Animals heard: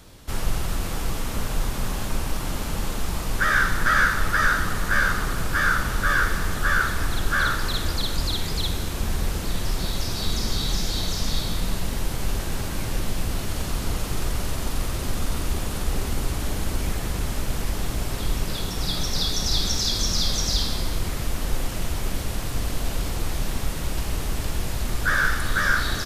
American Crow, Ovenbird